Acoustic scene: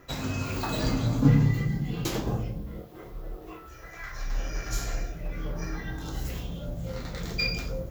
elevator